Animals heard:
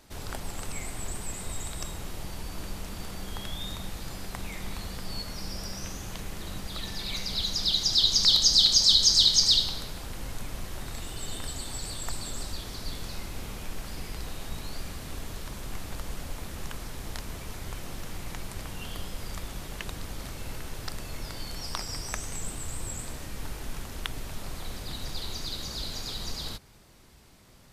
Black-and-white Warbler, Black-throated Blue Warbler, Eastern Wood pewee, Ovenbird, Veery, White-throated Sparrow, Wood Thrush